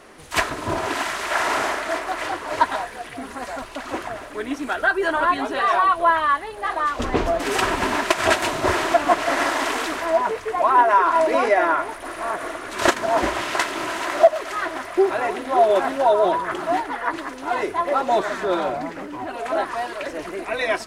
people coming out from sauna, jumping into water outside and talking in spanish and italian. Shure WL183 into Fel preamp, Olympus LS10 recorder. Trollvagen, Vardo, Aland Island